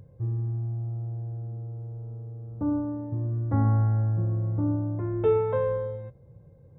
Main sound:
piano